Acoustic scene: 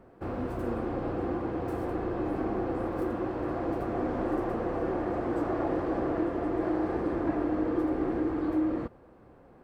subway